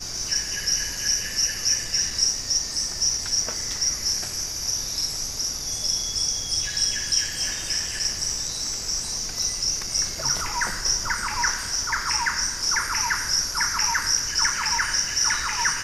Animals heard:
Amazonian Grosbeak, Black-faced Antthrush, Solitary Black Cacique, Thrush-like Wren